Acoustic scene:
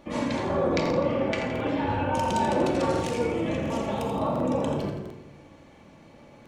cafe